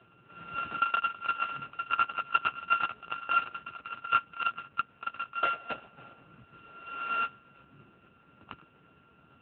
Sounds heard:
keychain